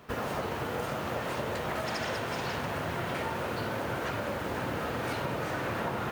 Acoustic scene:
residential area